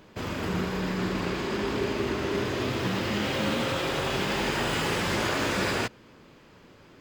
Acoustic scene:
street